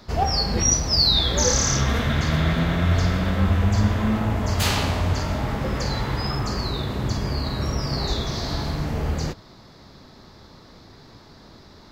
residential area hill with wall overlooking apartment block distant traffic bird and guys conversation right Cusco, Peru, South America